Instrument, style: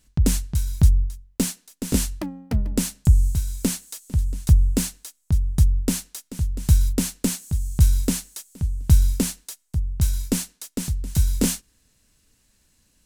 drum kit, jazz